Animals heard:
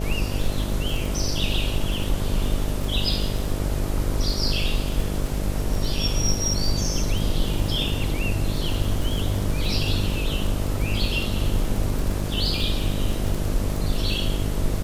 Black-throated Green Warbler, Red-eyed Vireo, Rose-breasted Grosbeak